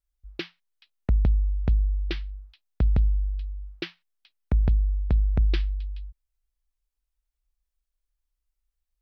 Drumloop Lo-fi base 1 - 2 bar - 70 BPM (swing)
Beat with old electronic elements (808)...